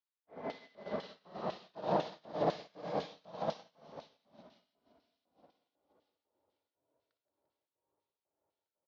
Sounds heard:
fixed-wing aircraft and airplane, aircraft, vehicle